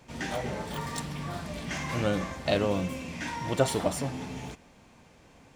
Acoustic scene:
restaurant